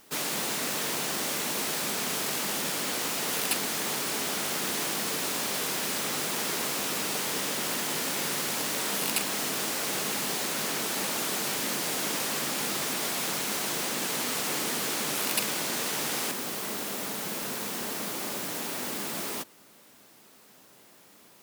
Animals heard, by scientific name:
Poecilimon gracilis